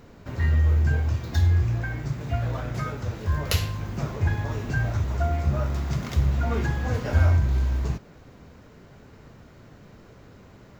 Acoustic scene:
cafe